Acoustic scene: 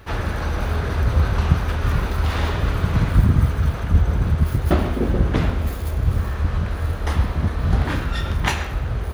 residential area